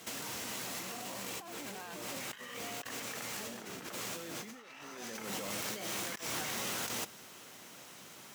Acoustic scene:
restaurant